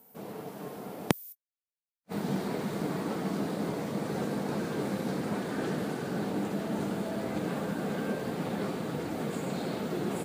Singapore MRT Escalator Announcement
escalator, field-recording, metro, mrt, singapore, smrt, station, subway, train, tube, underground